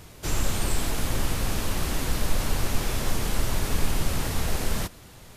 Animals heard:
Black-throated Blue Warbler